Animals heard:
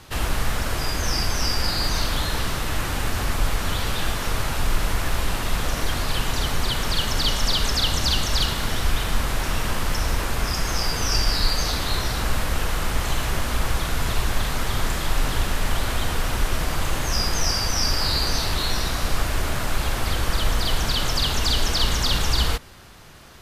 Louisiana Waterthrush, Ovenbird, Red-eyed Vireo, Unknown Mammal